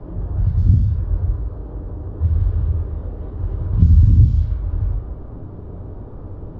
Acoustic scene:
park